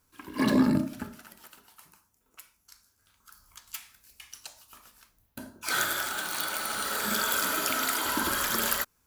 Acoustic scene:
restroom